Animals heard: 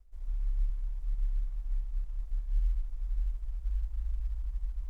Ovenbird